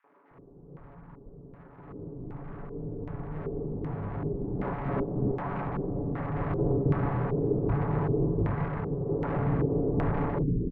Fx_Soundscapes from manipulating samples(recording with my Zoom H2)